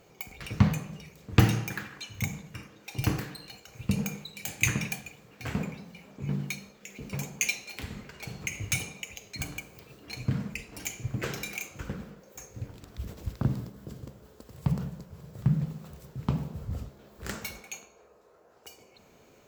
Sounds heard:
cutlery dishes, footsteps